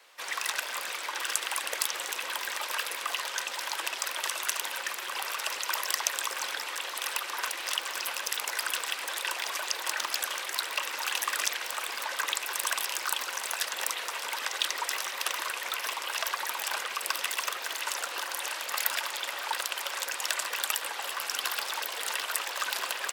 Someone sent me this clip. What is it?
Waterstream, small
A little brook with water as flowing.